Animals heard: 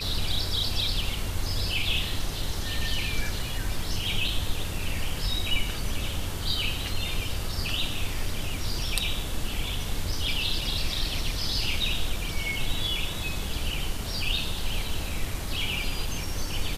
Black-throated Blue Warbler, Hermit Thrush, Mourning Warbler, Ovenbird, Red-eyed Vireo